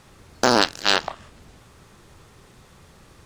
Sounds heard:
fart